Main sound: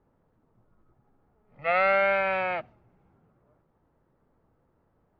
sheep or goat bleat